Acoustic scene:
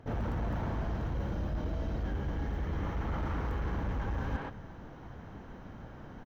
car